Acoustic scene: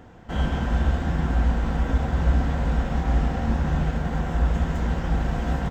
residential area